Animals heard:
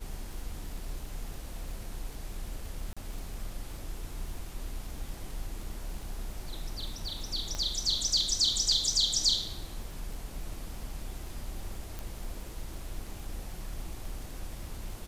Ovenbird